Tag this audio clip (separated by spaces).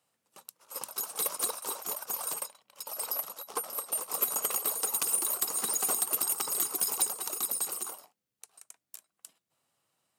box Caixa-ferramenta Machine Tool